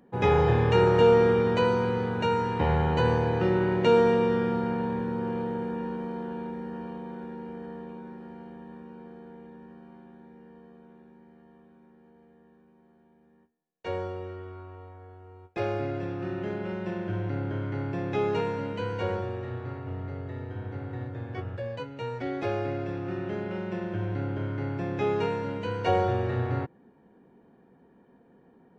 Difficult Choices
classical, music